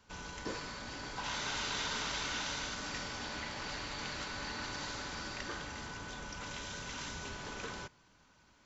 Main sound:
pump